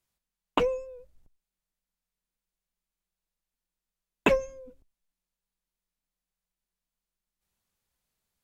8 Cartoon, Bing Vocal, Hammer On Anvil :01 4001 8-2 Cartoon, Bing Vocal, Hammer O
Human saying Bing, Ping and Ding.
human, vocal, pop, request, voice